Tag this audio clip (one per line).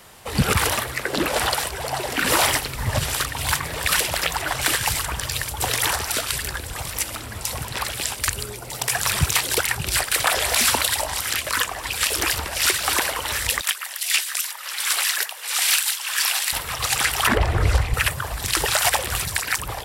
shore
water
footsteps
splash
ocean
beach